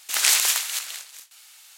tree shake
bush, foley, foliage, leaf, leaves, rustle, shake, wind